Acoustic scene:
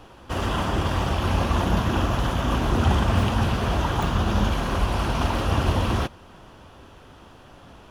park